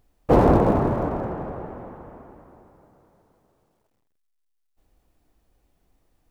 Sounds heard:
explosion